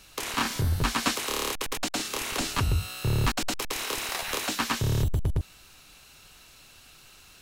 Glitch Drums 004
Drums, Glitch, Loop, Sample